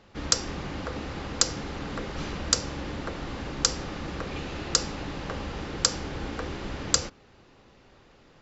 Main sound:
valve